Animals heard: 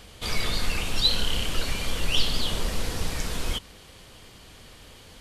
Apapane, Hawaii Elepaio